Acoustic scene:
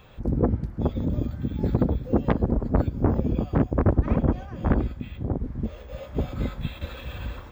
residential area